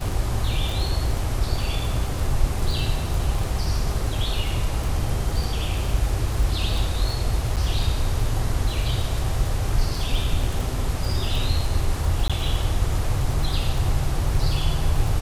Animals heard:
Eastern Wood-Pewee, Red-eyed Vireo